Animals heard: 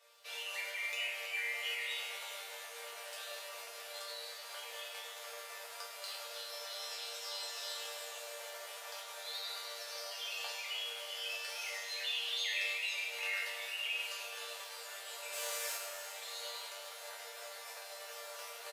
Black-and-white Warbler, Black-throated Blue Warbler, Blackburnian Warbler, Chestnut-sided Warbler, Great Crested Flycatcher, Hermit Thrush, Ovenbird, Red-eyed Vireo, Rose-breasted Grosbeak